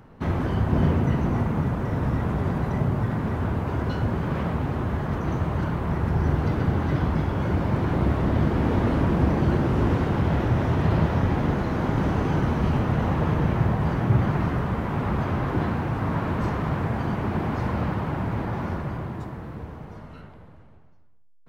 Underneath Highway
This is a sound recorded during July, 2011 in Portland Oregon.